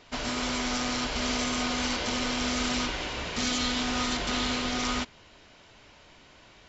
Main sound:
slide rail